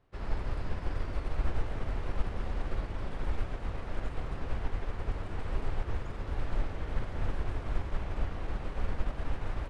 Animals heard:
Orange-crowned Warbler